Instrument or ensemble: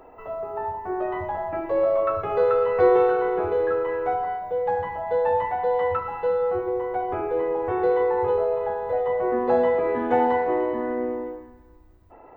solo piano